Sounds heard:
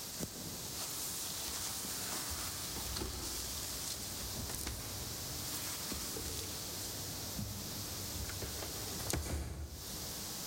footsteps, wardrobe drawer open close